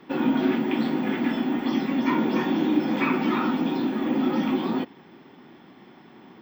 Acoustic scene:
park